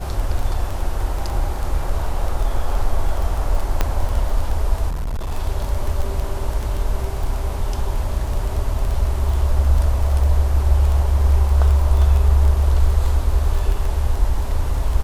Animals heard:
Blue Jay